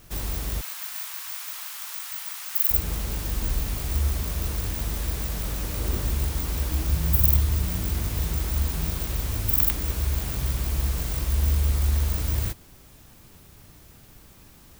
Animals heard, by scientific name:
Pachytrachis gracilis